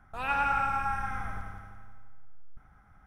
A simple short cry I use as death cry for